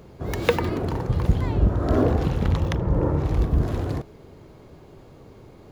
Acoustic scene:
residential area